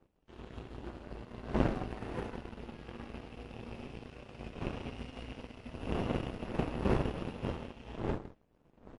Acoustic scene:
subway station